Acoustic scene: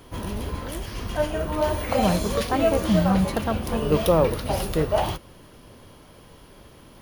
crowded indoor